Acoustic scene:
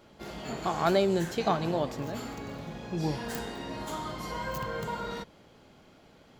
cafe